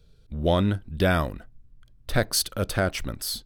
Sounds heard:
male speech and man speaking, speech, human voice